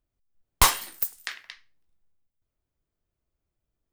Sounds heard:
shatter, glass